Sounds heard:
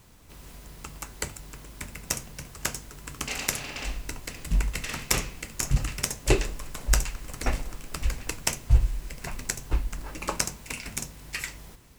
footsteps, keyboard typing